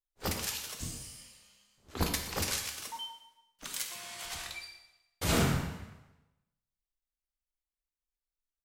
Scifi Weapon 2
army, weapon, reload, military